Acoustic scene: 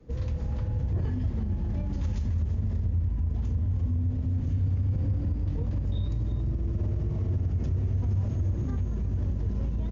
bus